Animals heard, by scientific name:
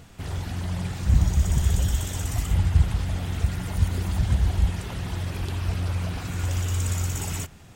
Chorthippus biguttulus